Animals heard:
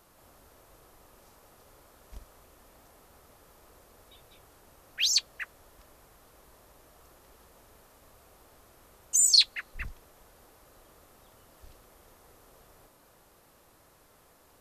American Robin